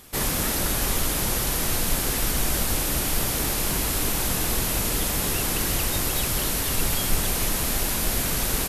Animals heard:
House Finch